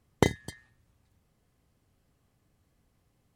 concrete block 1
Concrete blocks knocked together.
Recorded with AKG condenser microphone to M-Audio Delta AP soundcard
effect, concrete-block, stone, hit, strike